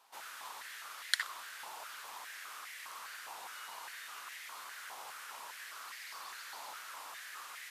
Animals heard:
Hermit Thrush, Ovenbird